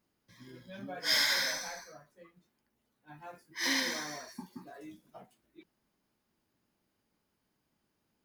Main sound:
sigh